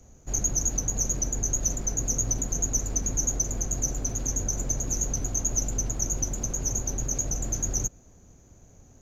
Industrial fan 4
Big industrial fan recorded by Lily Kinner.